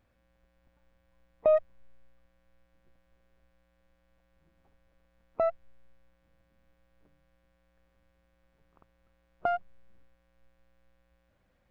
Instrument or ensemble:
electric guitar